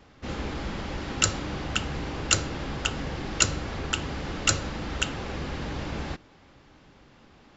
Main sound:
valve